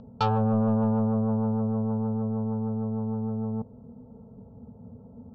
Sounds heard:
organ, keyboard (musical), musical instrument, music